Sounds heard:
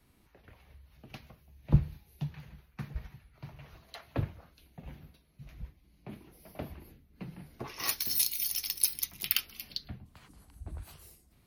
footsteps, keychain